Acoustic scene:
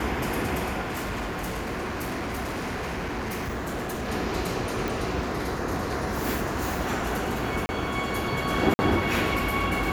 subway station